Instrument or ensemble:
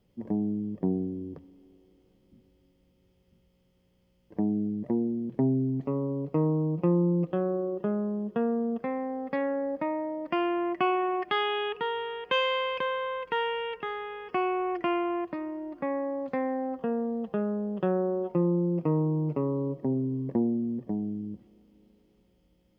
electric guitar